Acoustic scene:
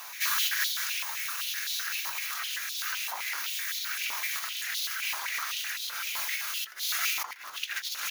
kitchen